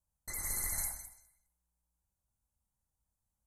reverser beep
An unpleasant noise going through a Yamaha SPX50D set to Early Reflections Reverse.
digital, noise, reverb, reverse, scream